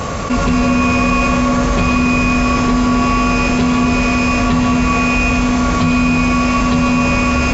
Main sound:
slide rail